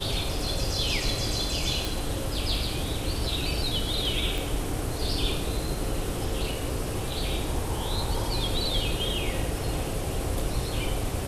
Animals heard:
Ovenbird, Red-eyed Vireo, Veery